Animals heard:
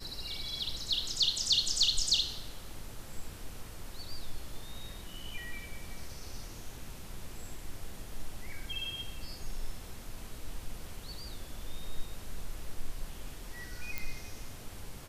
Black-throated Blue Warbler, Brown Creeper, Eastern Wood pewee, Ovenbird, Pine Warbler, Wood Thrush